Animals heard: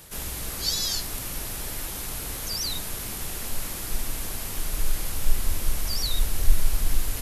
Hawaii Amakihi